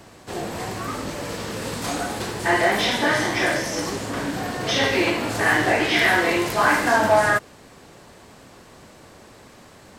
Ambience recorded in Murmansk Airport (Russia) in departures hall. Announcements, people talking. June 2016.
Recorded on Tascam DR - 07 II, built in mikes.